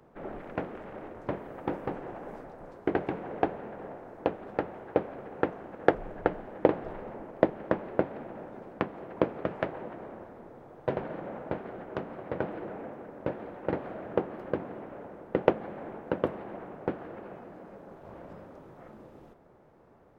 Fireworks hundred meters away in broad courtyard in between tall buildings
Fireworks recorded with MKH50+MKH30 MS stereo couple in Sound Devices 664 during shooting in Birobidjan, Russian Federation. Recorded on the 4th Floor of a building facing other buildings 50 meters in front and on the left in a residential area. Nice acoustics from that specific tall housing configuration.